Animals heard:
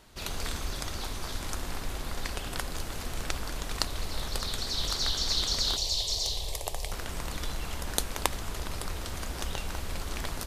Ovenbird, Red-eyed Vireo